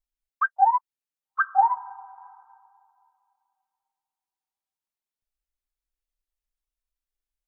Magic Spell/Curse (Dumbledore Style)
Attempt to recreate from scratch a magic wand sound, similar to the one Dumbledore uses in Harry Potter and the Order of the Fenix, when he casts a water spell against Voldemort . Recreated with a Roland JD-Xi + Protools + Roland Quad-Capture. The first one is a dry version, this way you can add your own reverb to your liking.